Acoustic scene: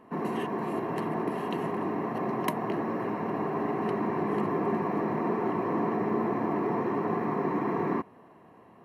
car